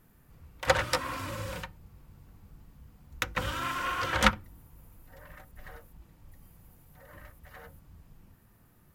videoPlayer OpenClose
The video player BBK DV214Sl open and close tray.
BBK, close, close-tray, open, open-tray, video-player